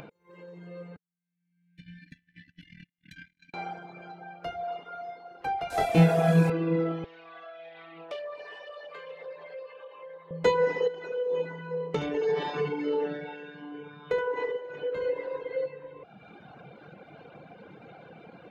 quarter cine
These harps and piano are apart of the other epic music made within logic
cinematic, film, harp, movie, orchestral, piano, repetition, slow, strings